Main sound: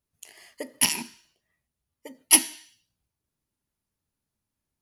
sneeze